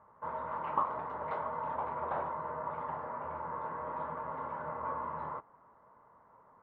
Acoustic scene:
restroom